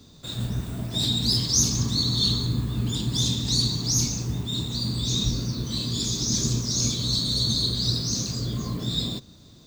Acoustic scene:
park